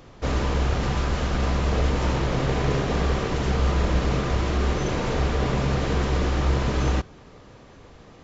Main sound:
fan